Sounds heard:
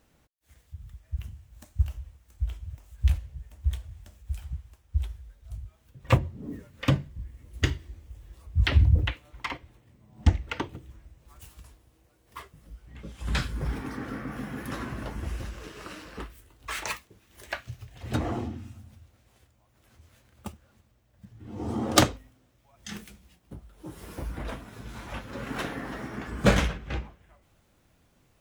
door open close, footsteps, light switch, wardrobe drawer open close